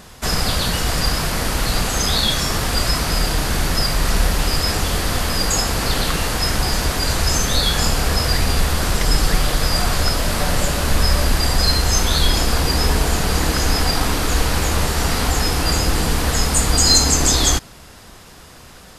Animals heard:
Rufous-capped Warbler